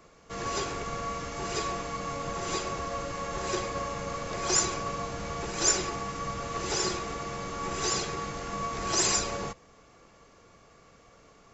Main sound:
slide rail